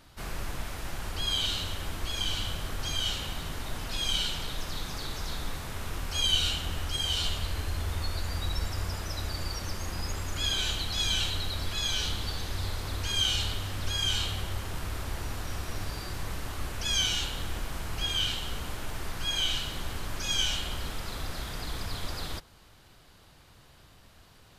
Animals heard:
Black-throated Green Warbler, Blue Jay, Ovenbird, Winter Wren